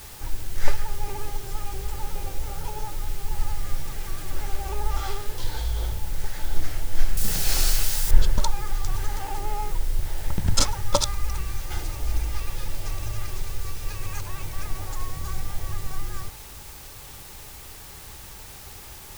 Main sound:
mosquito